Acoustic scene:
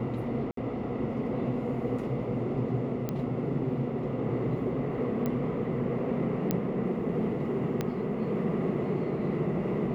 subway